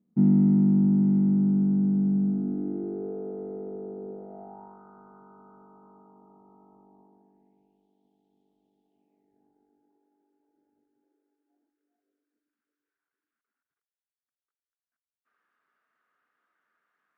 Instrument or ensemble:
harpsichord